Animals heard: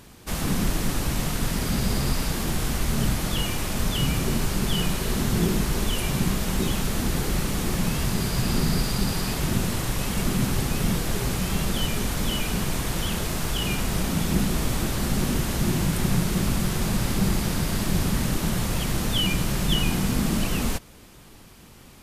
American Robin, Dark-eyed Junco, Red-breasted Nuthatch